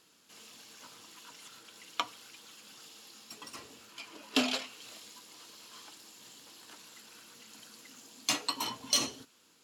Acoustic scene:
kitchen